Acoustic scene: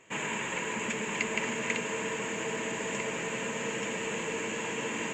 car